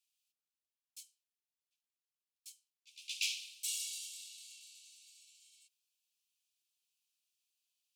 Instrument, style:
drum kit, country